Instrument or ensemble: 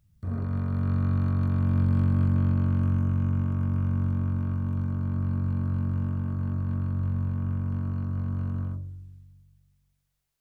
contrabass